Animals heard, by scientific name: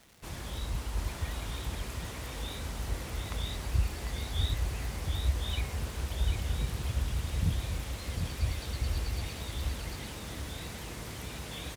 Barbitistes fischeri